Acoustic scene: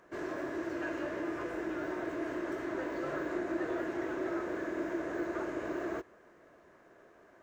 subway station